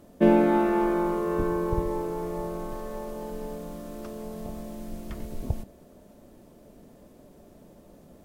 Me and a friend were allowed access into our towns local church to record their wonderful out of tune piano.
ambience, ambient, atmosphere, cathedral, church, field-recording, prague